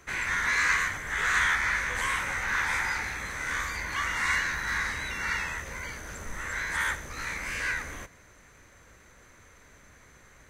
Crows Before the Rain / Airplane Pass
A murder of crows, loud, right before a rainstorm / an airplane passes overhead. Unintelligible voices in a room nearby. Crickets (Late Evening) Recorded on Zoom H6.
aeroplane, aircraft, airplane, birds, crickets, crows, evening, flight, flock, fly-by, insects, jet, late, leaves, murder, night, overhead, plane, rain, rustle, storm, stormy, tree, wind, windy